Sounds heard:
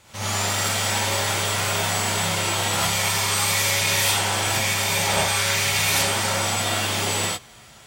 vacuum cleaner